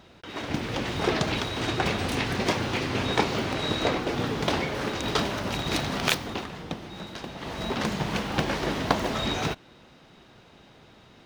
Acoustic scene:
subway station